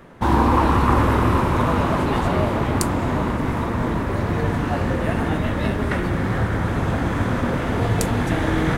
Beach bar
Ambient sound of bar in the beach walk of Gandía in an afternoon of a day of november with calm weather. You can hear people in a quiet bar with an ambient sound of the beach.
a, bar, beach, gand, people, walk